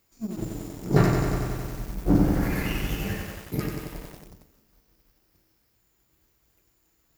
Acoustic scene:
elevator